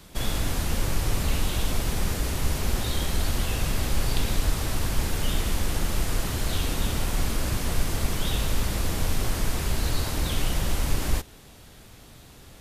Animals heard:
Blue-headed Vireo